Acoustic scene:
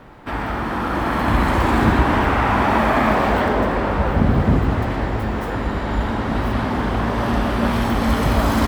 street